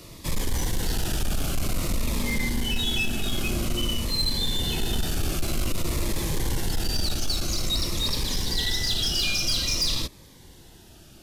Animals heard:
Eastern Wood pewee, Hermit Thrush, Indigo Bunting, Ovenbird